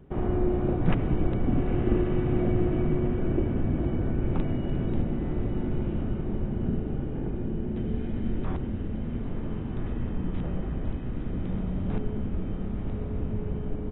derelict-spaceship
Strange sci-fi ambience, lot's of details. Perhaps an old derelict spaceship slowly coming back to life?
alone, darkness, robot, space, spaceship, station